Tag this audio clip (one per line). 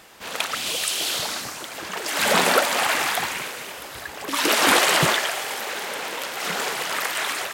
atmosphere
beach
sand
sea
small